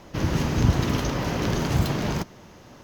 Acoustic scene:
street